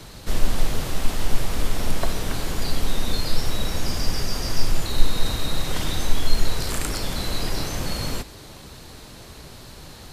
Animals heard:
Winter Wren